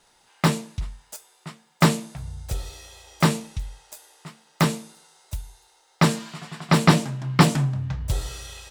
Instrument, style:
drum kit, rock